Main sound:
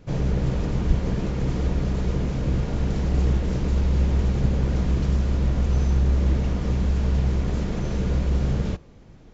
fan